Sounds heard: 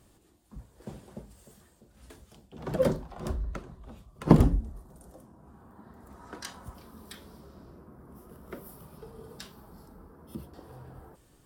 footsteps, wardrobe drawer open close, window open close